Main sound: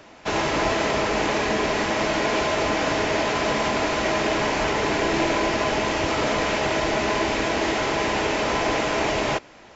fan